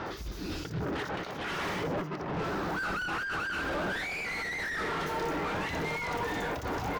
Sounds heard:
keyboard typing, window open close